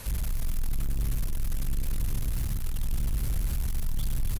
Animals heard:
House Finch